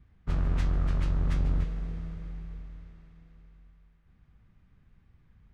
Cinematic Impact 03
boom, boomer, cinematic, design, effect, film, Free, game, hit, Impact, inception, intro, movie, Tension, title, trailer, video